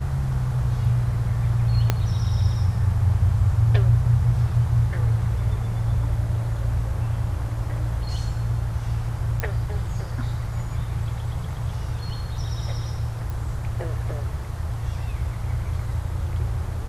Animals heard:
Eastern Towhee, Gray Catbird, Song Sparrow